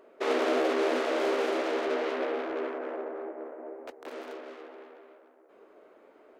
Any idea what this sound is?
Distorted Elemnts 05
various recordings and soundfiles -> distorted -> ableton corpus -> amp
amp, distorted